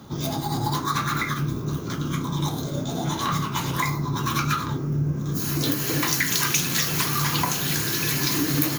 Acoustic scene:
restroom